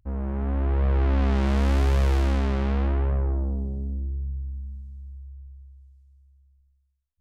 SynthesizerPulse made with Roland Juno-60